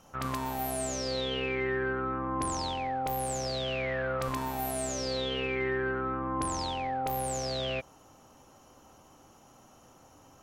Short piece of music thought as an intro to a space series, animation or media project
ambience, atmosphere, music, sci